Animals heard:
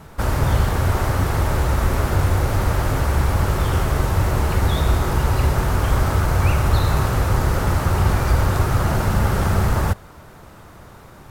Gray Catbird